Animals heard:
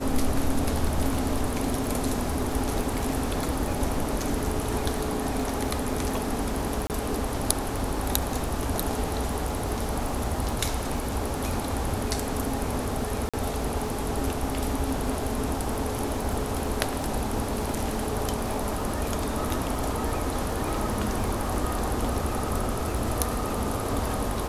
Canada Goose